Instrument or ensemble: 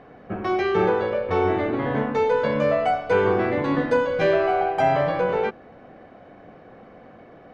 solo piano